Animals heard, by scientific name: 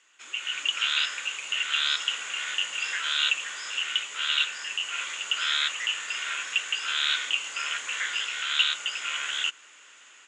Leptodactylus latrans, Scinax perereca, Sphaenorhynchus surdus